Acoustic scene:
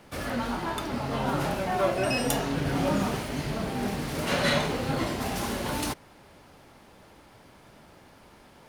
restaurant